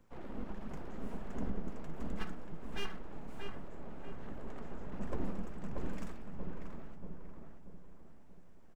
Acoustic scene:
bus